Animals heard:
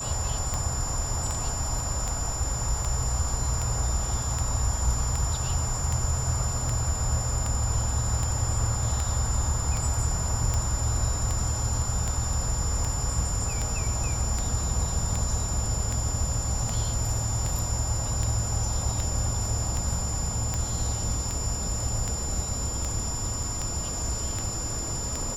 Tufted Titmouse